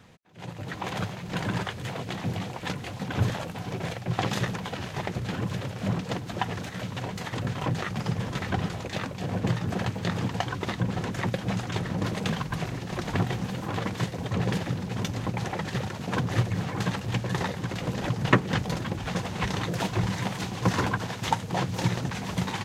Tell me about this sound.
Horsewagon steady:stop dirt:pavement
Horsewagon from 18th century
driving, horse, wagon